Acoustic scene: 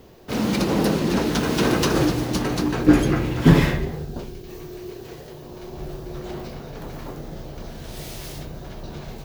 elevator